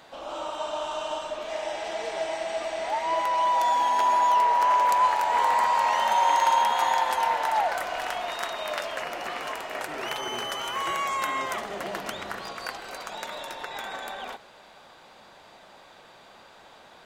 The crowd at Dodger stadium singing the traditional song "Take me Out to the Ball Game" with some hometown spirit.
crowd, sports, applause